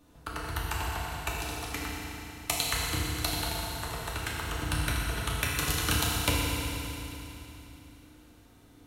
Keyboard Typing
Sounds of typing on a keyboard
laptop, office, typing, computer, PC, MacBook, keystroke, keyboard, keyboard-typing